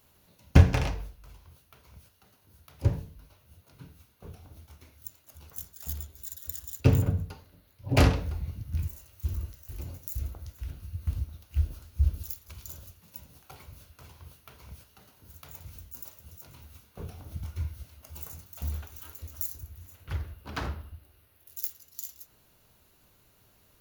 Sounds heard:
door open close, footsteps, keychain